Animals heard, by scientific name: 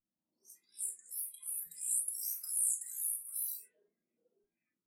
Chorthippus mollis